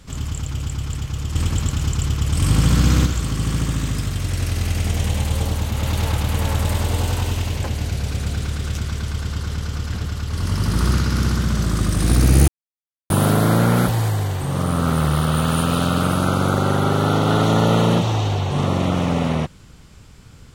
Henkilöauto, lähtö asfaltilla / A car pulling away on asphalt, Volkswagen 1300, a 1967 model
Volkswagen 1300, vm 1967, kuplavolkkari. Käynnistys lähellä, lähtö ja etääntyy. (VW 1300, 36 hv).
Paikka/Place: Suomi / Finland / Vihti
Aika/Date: 01.11.1995
Auto, Autoilu, Autot, Cars, Field-Recording, Finland, Finnish-Broadcasting-Company, Motoring, Soundfx, Suomi, Tehosteet, Yle, Yleisradio